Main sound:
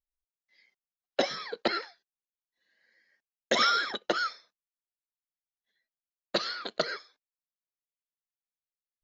cough